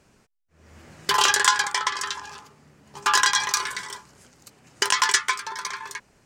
Sound of a kicked can
A can is kicked by legs in the street.